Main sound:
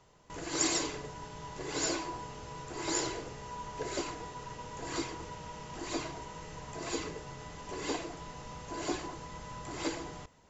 slide rail